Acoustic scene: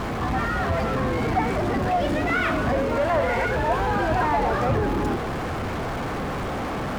park